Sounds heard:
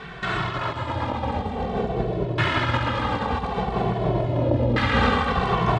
rain, water